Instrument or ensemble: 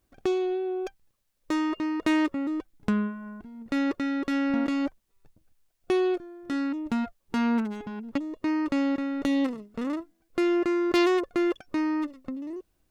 acoustic guitar